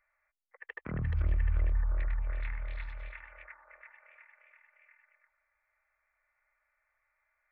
Galactic Fracture FX
Weird sound using Camel Audio Alchemy's granulizer
Sci-Fi, Space, Weird